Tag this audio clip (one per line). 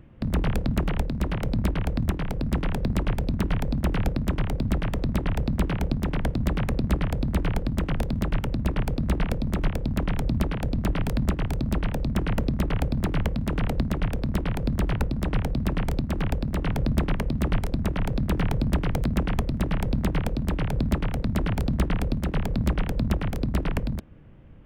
techno
loop